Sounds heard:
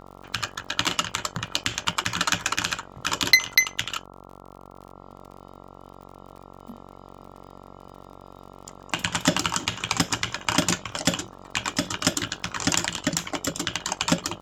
keyboard typing, phone ringing